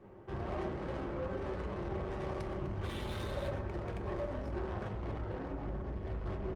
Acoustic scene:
subway station